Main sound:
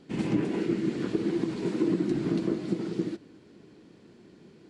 thunder